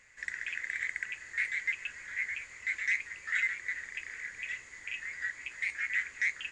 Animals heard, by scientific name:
Boana bischoffi, Sphaenorhynchus surdus